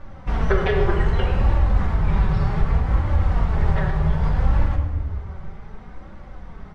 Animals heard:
unidentified bird